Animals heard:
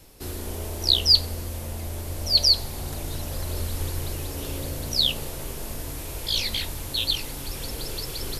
Eurasian Skylark, Hawaii Amakihi